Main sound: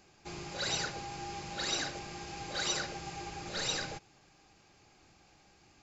slide rail